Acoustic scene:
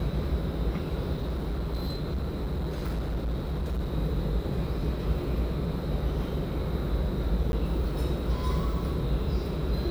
subway station